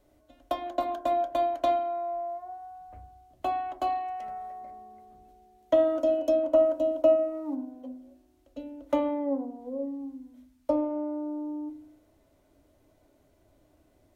Tuning a Ukelele